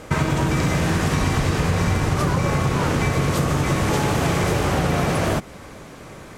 Freight Train in French Quarter New Orleans
Recorded with an H4n Zoom in the French Quarter New Orleans.
French-Quarter, Horn, New-Orleans, Train